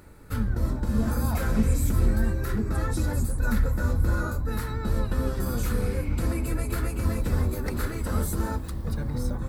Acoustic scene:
car